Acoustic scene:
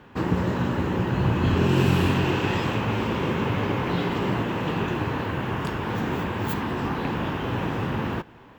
residential area